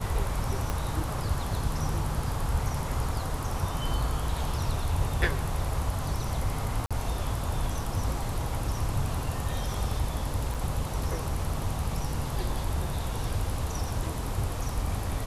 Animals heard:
Eastern Kingbird, unidentified bird